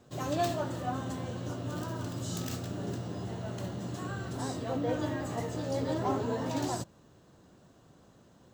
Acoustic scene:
restaurant